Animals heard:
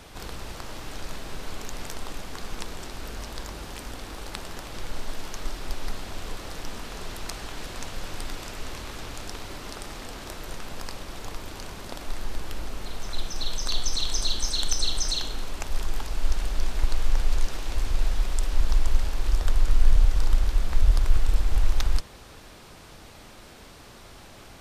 Ovenbird